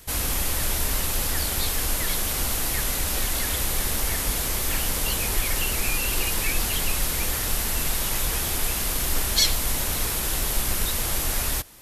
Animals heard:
Hawaii Amakihi, Red-billed Leiothrix